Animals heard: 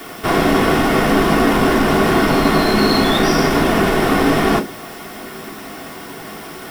Black-throated Green Warbler